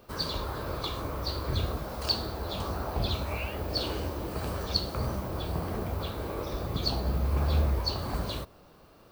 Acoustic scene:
park